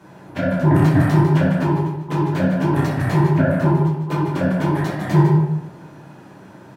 Copyc4t mello01
A simple loop @ 120 bpm created using sounds from this pack by copyc4t.
Cut out small interesting portions of copyc4t's sounds in Audacity. This time I was looking for something less rhythmic and a bit more mellodic. That would also play well with my previous rhythmic/percussion loops.
Used only one small cut from this sample
Loaded it into a Reason sample player. The output of the sample player was fed into a Maelstrom synth so that I could put it through that synth's waveshaper and one of the filters.
Then it was a matter of playing with filter, envelope and waveshaper settings until I found some sounds I liked.
A bit of delay was applied on top of a sequence of notes I played on the midi keyboard.
seamless-loop, dare-26, 120bpm